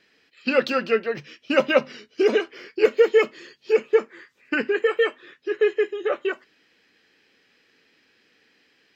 Goofy Laugh 2
Another goofy male laugh.
cartoon, comedy, funny, goofy, laugh, male